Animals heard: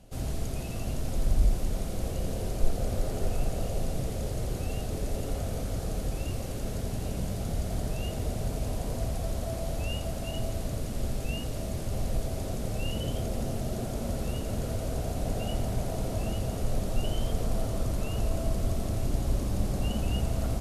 Canada Goose